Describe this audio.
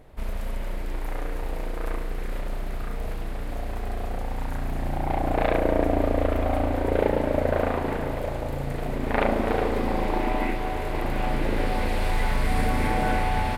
Paris Helicopter from Paris Balcony
Binaural recording from my balcony in Paris, a Helicopter is flying circles near my flat.
it is a bit rainy
n.b. this is a BINAURAL recording with my OKM soundman microphones placed inside my ears, so for headphone use only (for best results)
ambiance, ambience, ambient, atmosphere, background-sound, binaural, city, confinement, corona, covid19, empty-spaces, engine, field-recording, helicopter, paris, rain, rainy, soundscape